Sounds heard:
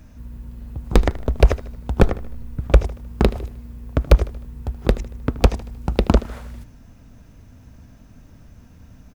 walk and footsteps